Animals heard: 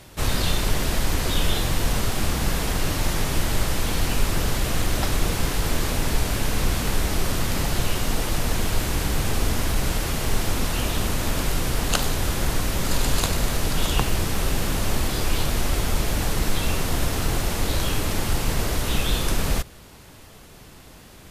Red-eyed Vireo